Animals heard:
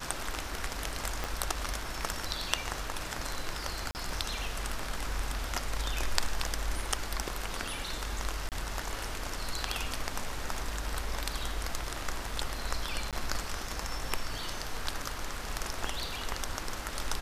Black-throated Blue Warbler, Black-throated Green Warbler, Red-eyed Vireo